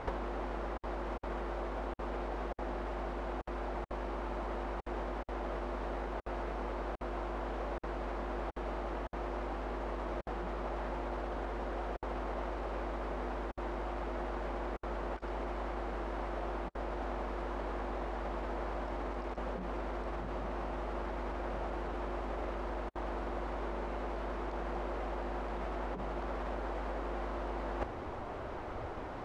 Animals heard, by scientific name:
Yersinella raymondii